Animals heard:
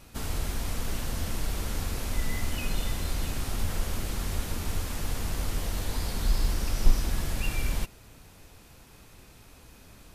Hermit Thrush, Northern Parula